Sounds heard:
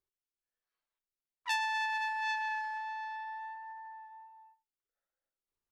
trumpet, brass instrument, musical instrument, music